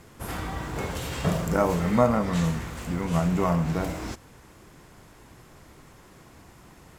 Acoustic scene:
restaurant